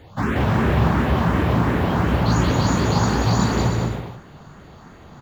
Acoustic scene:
residential area